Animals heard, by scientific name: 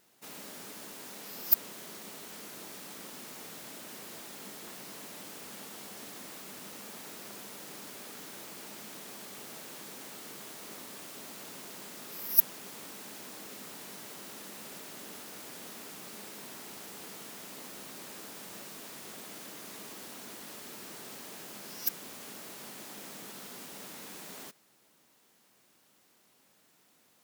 Poecilimon pseudornatus